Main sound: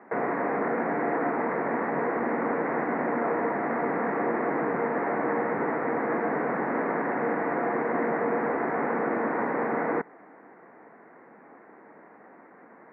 fan